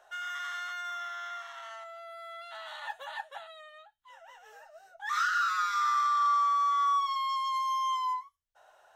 Horrified female scream
Recordist Peter Brucker / recorded 12/5/2018 / ribbon microphone / performer C. Travers